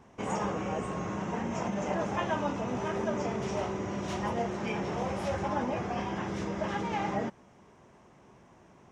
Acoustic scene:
subway